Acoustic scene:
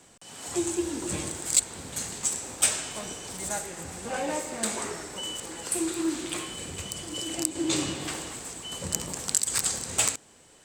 subway station